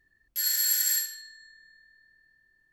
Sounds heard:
doorbell, door, domestic sounds and home sounds, alarm